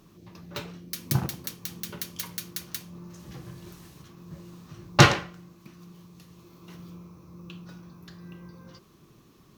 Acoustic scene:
kitchen